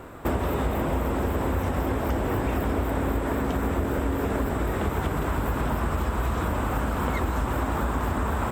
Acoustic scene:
park